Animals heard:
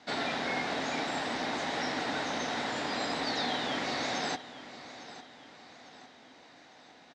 Steely-vented Hummingbird, Yellow-backed Oriole